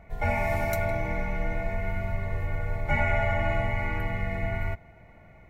Clock strike
Medieval clock striking
antique, clock, Medieval, striking